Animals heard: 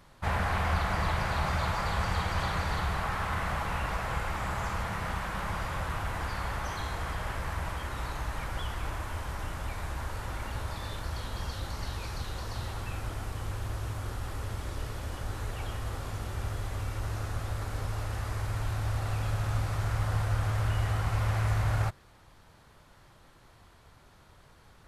Gray Catbird, Ovenbird